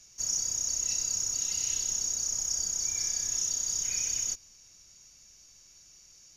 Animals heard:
Buff-breasted Wren, Cinereous Tinamou, Cobalt-winged Parakeet, Spot-winged Antshrike, Striped Woodcreeper